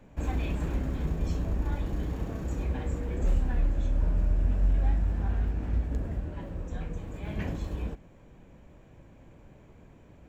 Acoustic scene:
bus